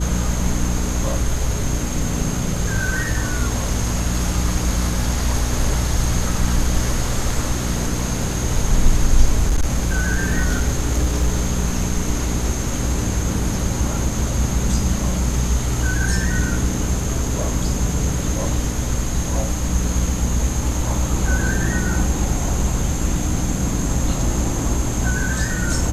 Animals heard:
Long-tailed Manakin, Rufous-capped Warbler